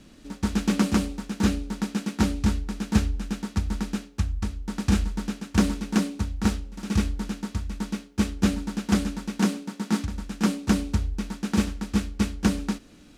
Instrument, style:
drum kit, jazz